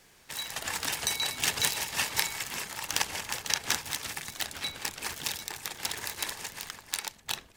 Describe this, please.
Cereal Pour
Cereal being poured into a bowl
Breakfast, Cereal, Sound-effect